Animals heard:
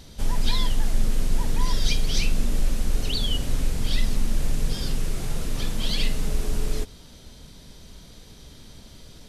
Chinese Hwamei, Hawaii Amakihi, House Finch